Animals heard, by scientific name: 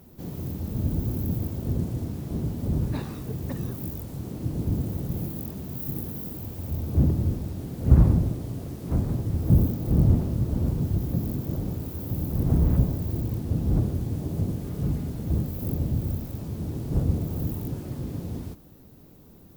Platycleis iberica